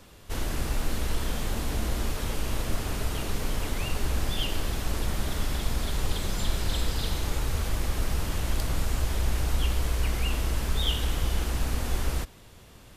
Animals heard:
Blackburnian Warbler, Ovenbird, Scarlet Tanager